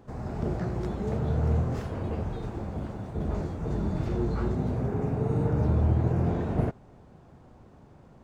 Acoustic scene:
bus